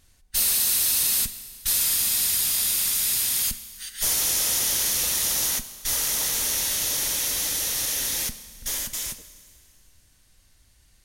02-2 Compressor Using
Panska, compressor-using, CZ, Czech